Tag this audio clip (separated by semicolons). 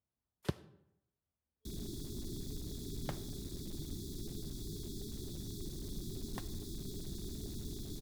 target; arrow-hits-target